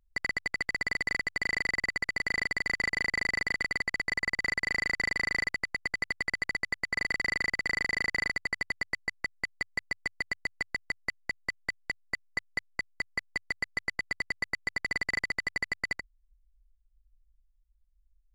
Simulated Geiger Counter Beeps
Geiger counter going crazy. Beep created in Audacity and sequence created in sox/bash.
Plaintext:
HTML:
contaminated, contamination, counter, fake, geiger, geiger-counter, nuclear, nuclear-waste, radiation, radioactive